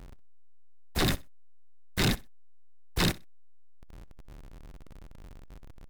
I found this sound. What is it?
cheap chinese clock machine, recorded with SM58